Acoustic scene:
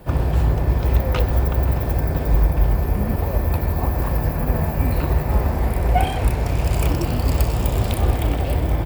park